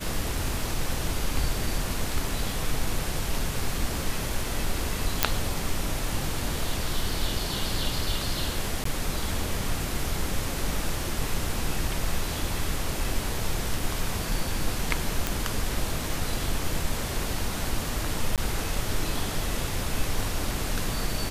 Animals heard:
Black-throated Green Warbler, Ovenbird, Yellow-bellied Flycatcher